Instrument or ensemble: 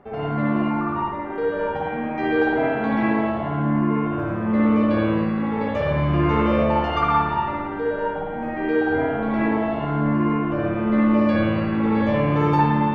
solo piano